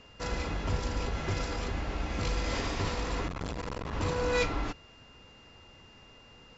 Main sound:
slide rail